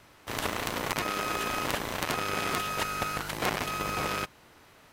Recordings made with my Zoom H2 and a Maplin Telephone Coil Pick-Up around 2008-2009. Some recorded at home and some at Stansted Airport.
telephone, electro, magnetic, field-recording, coil